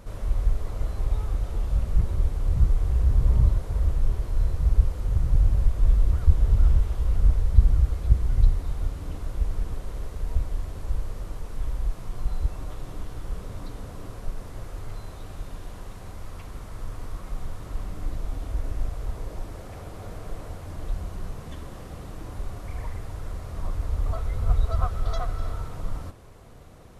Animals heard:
American Crow, Canada Goose, Common Grackle, Red-bellied Woodpecker, Red-winged Blackbird